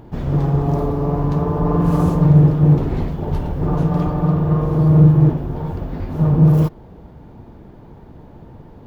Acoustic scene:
bus